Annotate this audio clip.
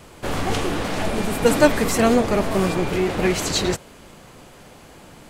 Atmosphere in the shop (Ikea) in the Omsk. Walking through the shop. Peoples talks.
-05:30 Audio announcing in Russian language about buying.
Recorder: Tascam DR-40.